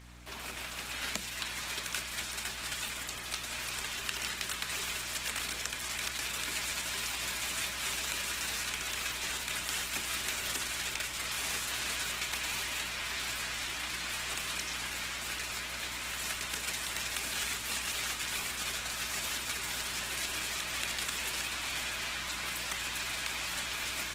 Hail Nepal 3500 m
hail falling in Nepal, recorded from inside of a lodge, recorded on iphone
hail, interior, Nepal